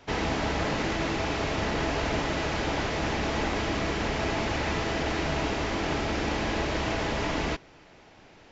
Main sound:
fan